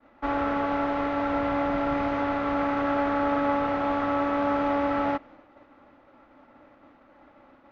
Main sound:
fan